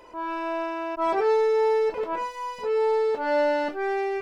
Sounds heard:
accordion, musical instrument, music